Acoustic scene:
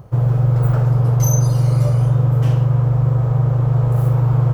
elevator